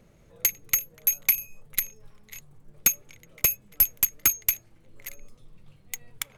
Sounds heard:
bicycle bell, alarm, bicycle, vehicle, bell